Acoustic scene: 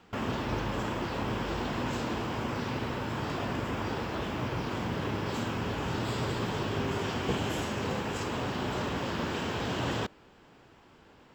residential area